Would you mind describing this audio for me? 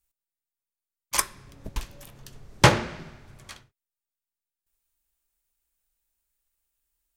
Locker close
This sound shows the noise that a locker does when someone is closing it.
campus-upf, Close, Coin, Key, Locker, Tallers, UPF-CS14